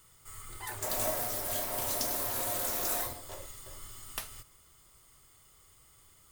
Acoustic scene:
kitchen